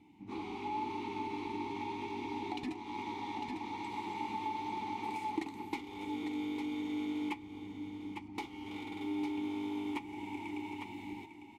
Vending Coffe Machine
Buying a coffee in a vending machine.
UPF-CS14, campus-upf, coins, field-recording